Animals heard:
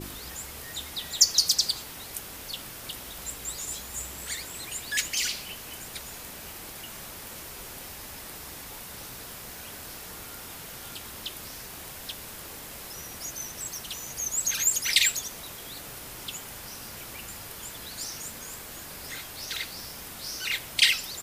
Sulphur-breasted Bushshrike, White-browed Sparrow-Weaver